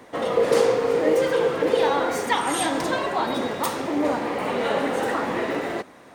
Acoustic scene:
subway station